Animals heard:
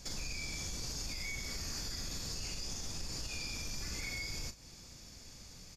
Hauxwell's Thrush, unidentified bird